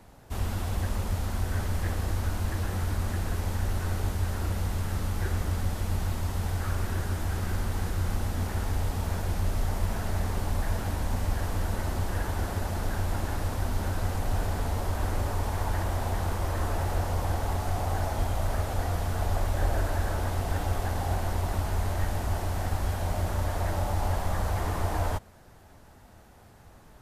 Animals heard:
Blue Jay